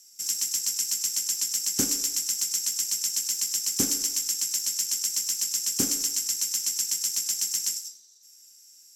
Happy Trance - Tambourine - 120bpm
Part of the Happy Trance pack ~ 120 Bpm
These is an original, rhythmatic, catchy, synthesized tambourine shaker, ready to be looped & built upon